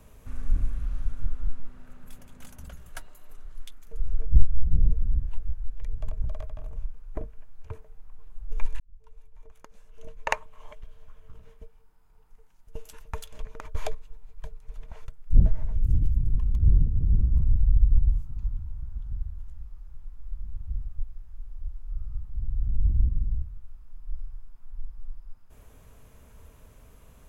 Midnight highway recorded on a Tascam digital recorder. Few cars drive by including cars, trucks, and one high performance vehicle. Also captures a dark feel and how this lonely highway still holds character.